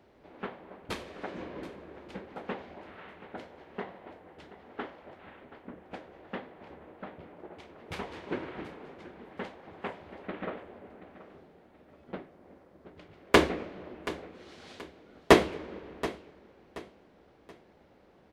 New year celebrations fireworks
NEw year celebrations recording fireworks
explosions, celebration, year, war, people, distance